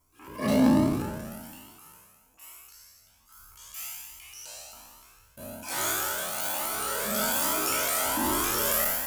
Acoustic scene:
restroom